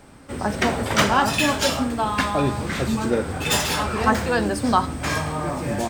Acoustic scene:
restaurant